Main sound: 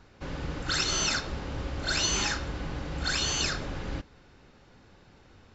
slide rail